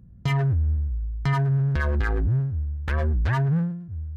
DeepBassloop8 LC 120bpm
Electronic Bass loop